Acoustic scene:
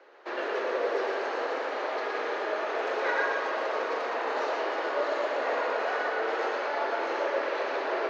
crowded indoor